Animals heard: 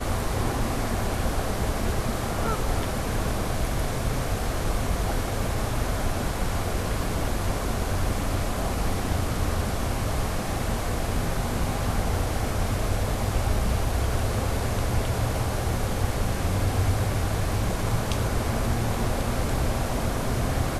Canada Goose